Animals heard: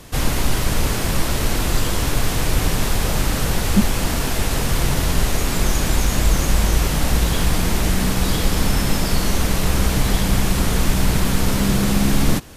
Black-and-white Warbler, Black-throated Green Warbler, Yellow-bellied Flycatcher